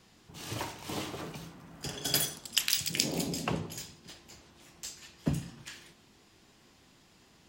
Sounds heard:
keychain, wardrobe drawer open close